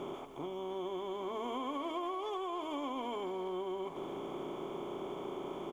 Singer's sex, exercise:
male, scales